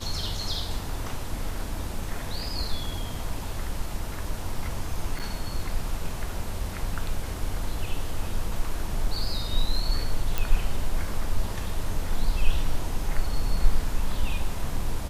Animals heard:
Black-throated Green Warbler, Eastern Wood pewee, Ovenbird, Red-eyed Vireo